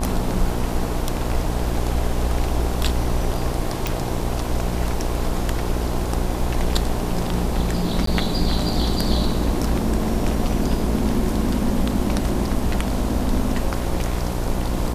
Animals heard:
Black-throated Green Warbler, Ovenbird